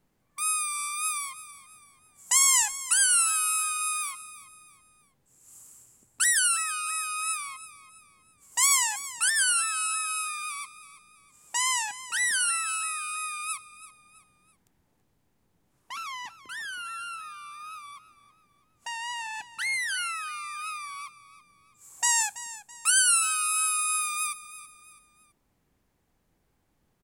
squeak-toy-squeeze-sad full01
A rubber squeaky toy being squeezed. It sounds sad, almost as if it's crying. Recorded with a Zoom H4n portable recorder.
cry, crying, sad, squeak, squeaky, squeezy, toy